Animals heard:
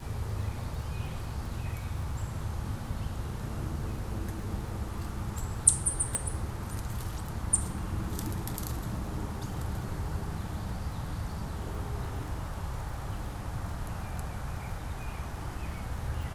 American Robin, Ovenbird